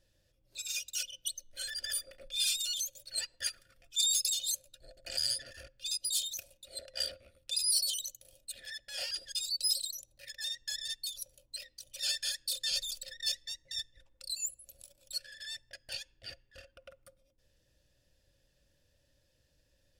glass creaking
glass scratching against glass for a long eerie noise